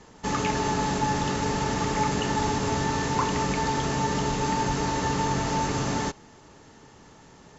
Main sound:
pump